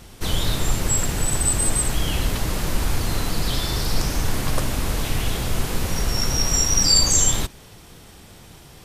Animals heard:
Black-throated Blue Warbler, Black-throated Green Warbler, Blue-headed Vireo, Golden-crowned Kinglet